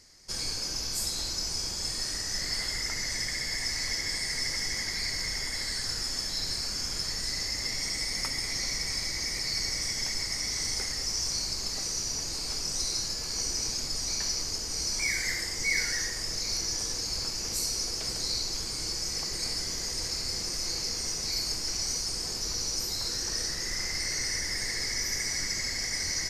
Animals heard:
Buff-throated Woodcreeper, Cinnamon-throated Woodcreeper, Long-billed Woodcreeper